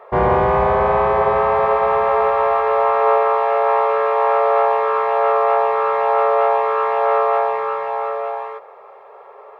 ufo sighting
An alien UFO space ship approaches and then fades off into the distance
alien, alien-abduction, space, space-shuttle, ufo